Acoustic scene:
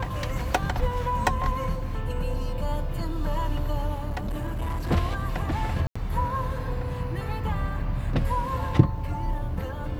car